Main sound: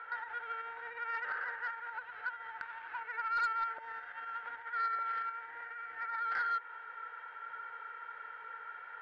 mosquito